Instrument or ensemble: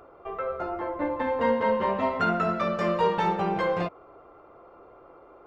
solo piano